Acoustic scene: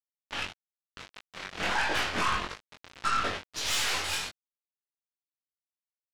restroom